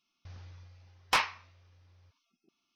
Foley- Gunshot Sound #2
This is a sound for when a gun fires. All i want is credit in the credits, and then the sounds are yours. If you use them I am gald I can help.
Gun, HandGun, Shooting, Shot